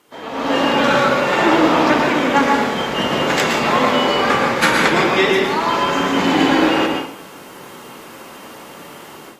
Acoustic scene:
subway station